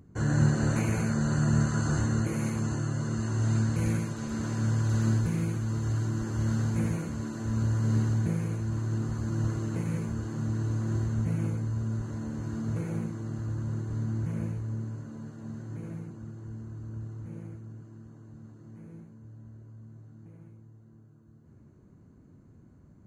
voice drone
strange vocal effect
drone, vocals, voice